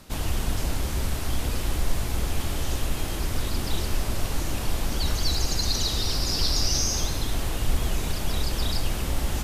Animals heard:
Black-throated Blue Warbler, Chestnut-sided Warbler, Indigo Bunting, Mourning Warbler